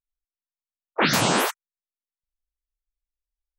Generated with Audio Paint. Such sound, much experiment.
audio, generated, paint, sound